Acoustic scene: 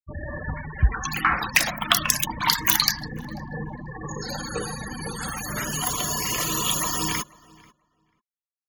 restroom